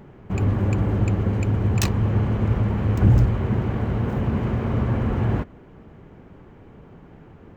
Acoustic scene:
car